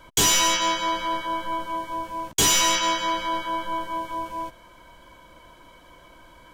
belltype snd of brass bowl
of me Nans brass bowl
raw, recording